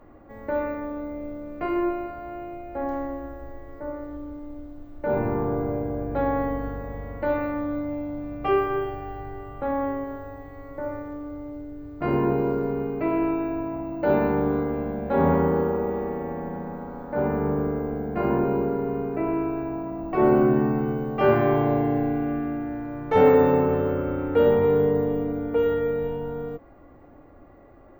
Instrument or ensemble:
solo piano